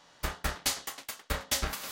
Spring Beats 4
Another processed analog drum loop made with white noise
140 bpm
analog, bass, beat, break, drum, drums, hat, hi, kick, loop, noise, snare